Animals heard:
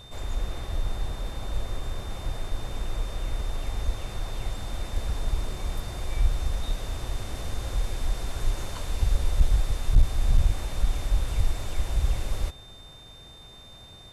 Northern Cardinal, Song Sparrow